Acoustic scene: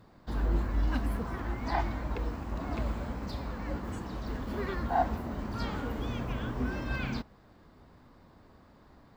park